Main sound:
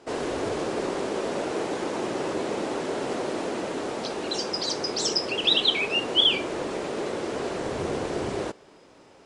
bird chirp